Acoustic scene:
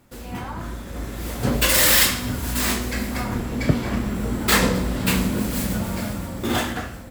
cafe